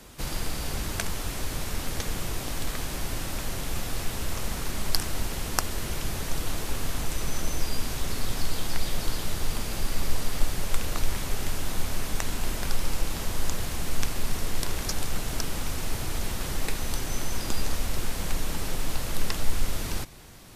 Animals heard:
Black-throated Green Warbler, Dark-eyed Junco, Ovenbird